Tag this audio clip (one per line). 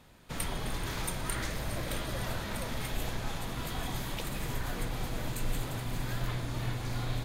store
environmental-sounds-research
indoors
inside